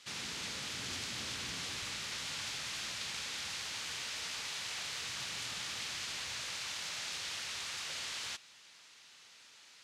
gewitter berlin
stereo recording of a thunderstorm. enjoy.
field-recording, rain